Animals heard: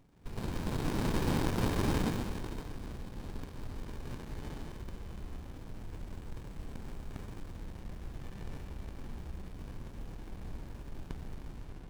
Black-and-white Warbler, Ovenbird, Scarlet Tanager, Wood Thrush